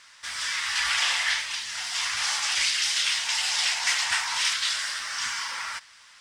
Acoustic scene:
restroom